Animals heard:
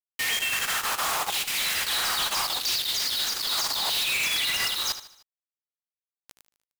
Ovenbird, Wood Thrush